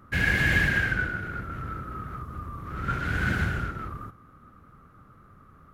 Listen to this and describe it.
Wind Arctic Storm Breeze-011
Winter is coming and so i created some cold winterbreeze sounds. It's getting cold in here!
Arctic, Breeze, Cold, Storm, Wind, Windy